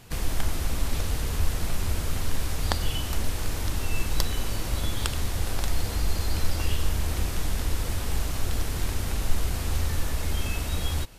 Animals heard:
Hermit Thrush, Red-eyed Vireo, Yellow-rumped Warbler